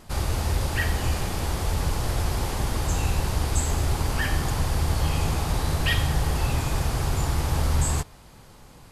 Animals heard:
American Robin, unidentified bird